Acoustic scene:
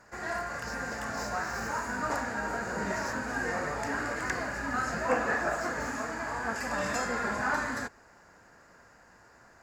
cafe